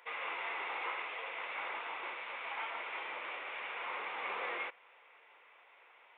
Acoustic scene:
subway